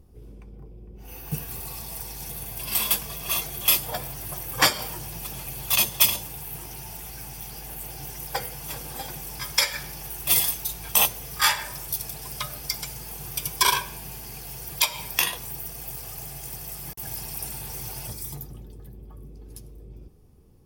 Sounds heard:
cutlery dishes, running water